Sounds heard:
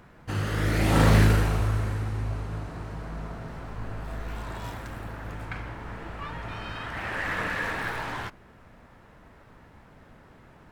bicycle, vehicle